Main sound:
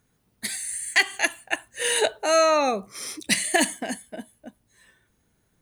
laughter